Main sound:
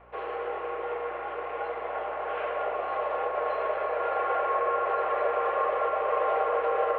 train